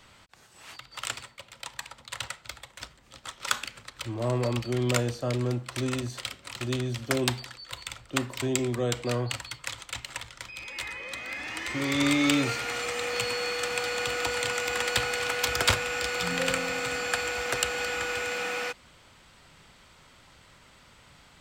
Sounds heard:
keyboard typing, vacuum cleaner